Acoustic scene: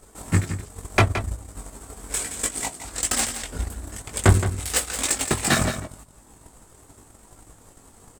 kitchen